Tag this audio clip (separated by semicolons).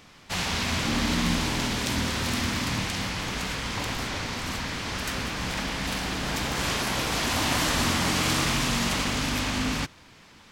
Mont; Montreal; wet; people; street; Canada